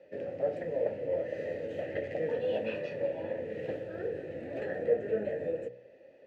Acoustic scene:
elevator